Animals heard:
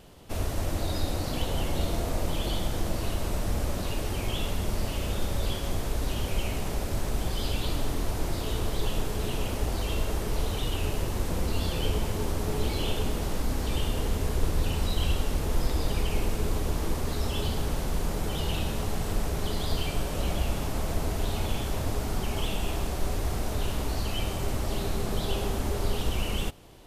Red-eyed Vireo